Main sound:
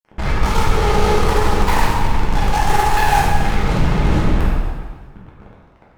mosquito